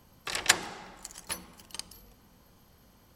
Clattering Keys 03
clattering, metal, motion, rattle, rattling, shake, shaked, shaking